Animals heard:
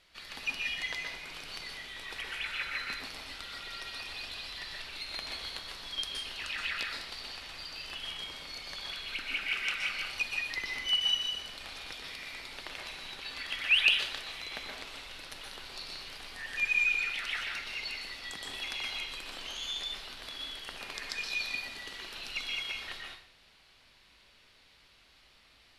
Apapane, Hawaii Amakihi, Iiwi, Omao